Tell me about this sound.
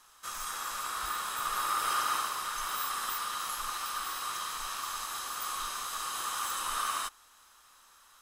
I asked my dental hygienist if I could recorder her cleaning my teeth.
I didn't manage to record the scraping tool (that hook), but I did record:
1. the cleaning tool (vibrating, high to very high pitches)
2. the polishing tool (spinning?, not so loud I think)
3. that thing that constantly sucks away saliva.
noise, pump, cleaning, saliva, machines, dentist, machine, noisy, compressor, dental, pumping, sucking, suction, dental-hygienist, teeth, buzzing, sucktion, liquid, tool, noisey, high-pitched, spinning, high-pitch, scratching, screeching, mouth